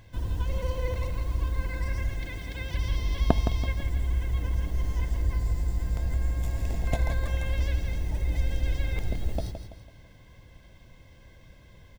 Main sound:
mosquito